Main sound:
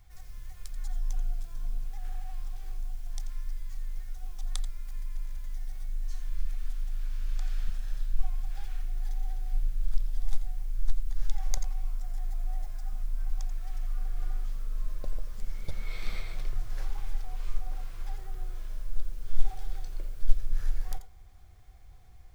mosquito